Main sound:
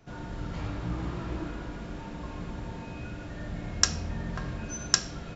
valve